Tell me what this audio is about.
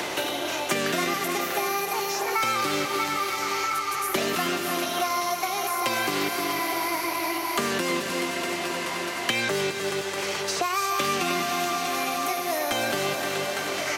Dubstep Loop 1 (brand new day)
Melody, Bass, Dubstep